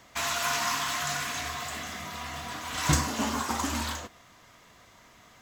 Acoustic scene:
restroom